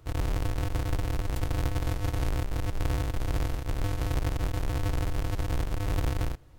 This kind of generates random values at a certain frequency. In this example, the frequency is 200Hz.The algorithm for this noise was created two years ago by myself in C++, as an imitation of noise generators in SuperCollider 2.